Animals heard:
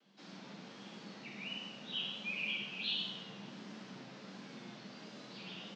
Ovenbird, Red-eyed Vireo, Scarlet Tanager, Winter Wren